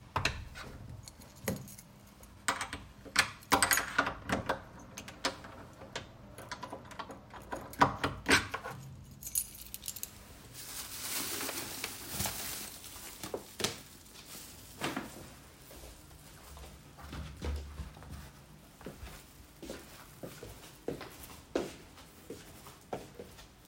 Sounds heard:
door open close, footsteps, keychain